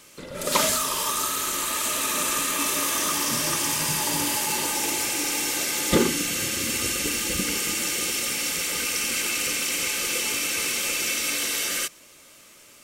PFRamada201FromTank
Here's a toilet from Pigeon Forge, Tennessee, recorded in May 2010, using a Zoom h4 and Audio Technica AT-822. This was captured from the perspective of the open tank, not the bowl.
flush, glug, gurgle, toilet, water, wet